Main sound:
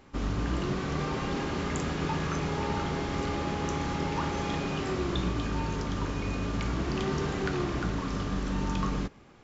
pump